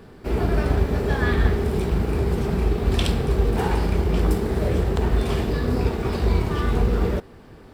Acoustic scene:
residential area